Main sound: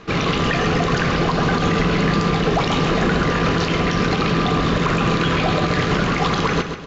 pump